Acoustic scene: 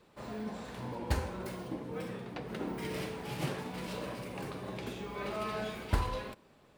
crowded indoor